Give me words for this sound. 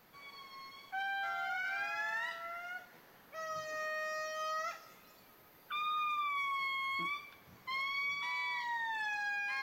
Lemur sfx
Indri lemurs calling. Recorded in the field in Madagascar.
Lemur, Indri, Madagascar